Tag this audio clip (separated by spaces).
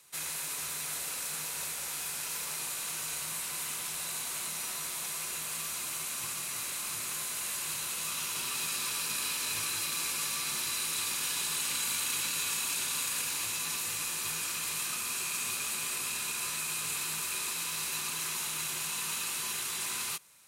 bathroom shower water